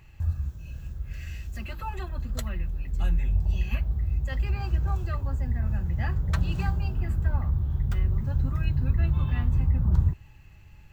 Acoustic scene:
car